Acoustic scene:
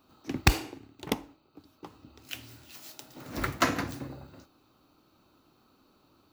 kitchen